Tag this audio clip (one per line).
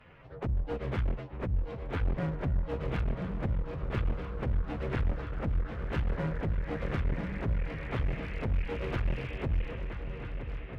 cool
music
beat
disco
retro